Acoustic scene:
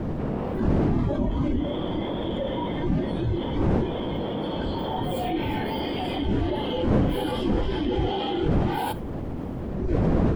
subway station